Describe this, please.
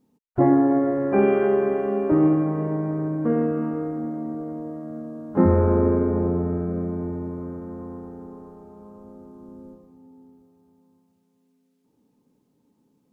A quiet slow phrase expressing loss.
lost, loss, sorrow, defeated, melancholy